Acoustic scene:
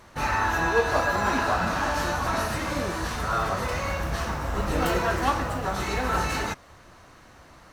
cafe